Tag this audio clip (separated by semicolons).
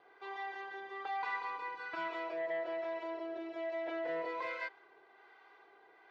electronica; high; synth; thin